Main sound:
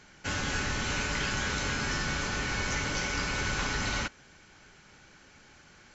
pump